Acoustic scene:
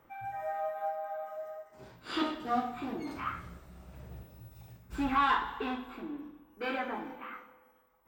elevator